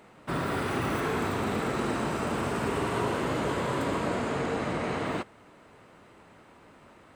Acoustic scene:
street